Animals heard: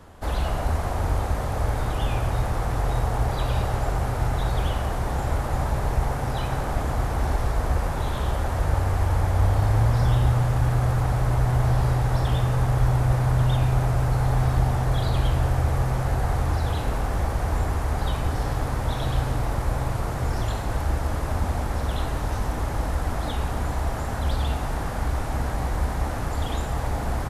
Red-eyed Vireo